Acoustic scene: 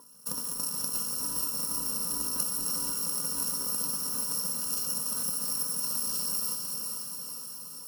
cafe